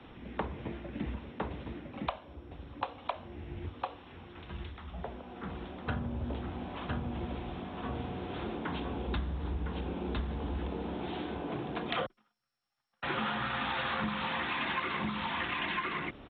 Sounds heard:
door open close, footsteps, light switch, toilet flushing